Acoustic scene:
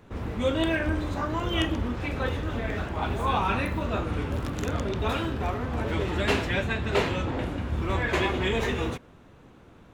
restaurant